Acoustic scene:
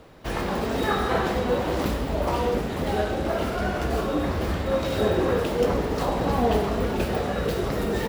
subway station